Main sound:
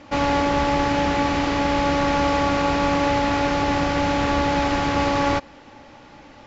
fan